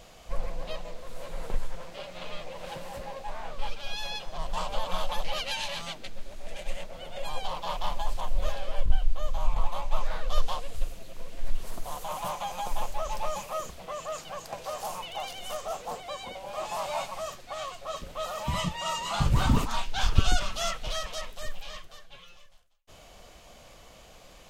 A flock of geese who are honking continuously at Taraldrud farm near Ørje in Norway.
It was recorded by a Zoom H6 and edited in Hindenburg.
field, geese, recording